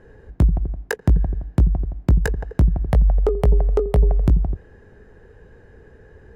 A drum loop I made for fun. It seemed pretty good as a basis for experimentation so I made the following track with it:
The delay really makes it pop, I think.